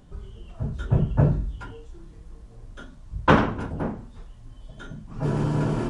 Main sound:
power drill